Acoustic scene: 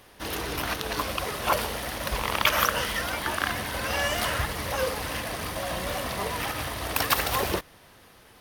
park